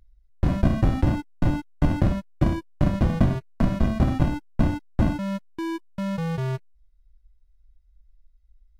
Pixel Song #6
Loop, Pixel